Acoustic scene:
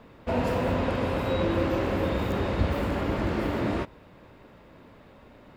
subway station